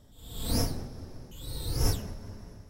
hmmmm, pulse wave setting..... and envelope's. w00t.
micron, sfx, synth, whoosh, flyby, space